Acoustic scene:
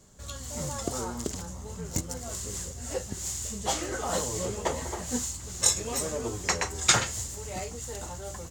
restaurant